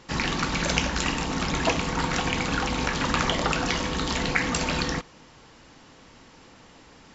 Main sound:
pump